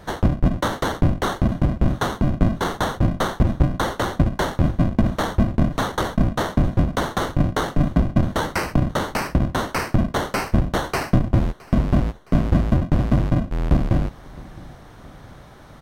Pixel Song #5
loop, Pixel, music